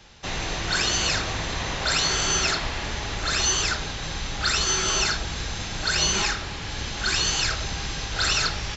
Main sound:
slide rail